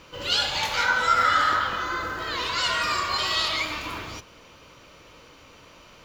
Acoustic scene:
park